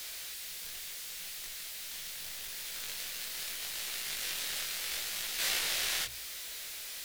A cheesy AM/FM/TV/CB/WEATHERBAND radio plugged into the dreadful microphone jack on the laptop out on the patio.
interference, radio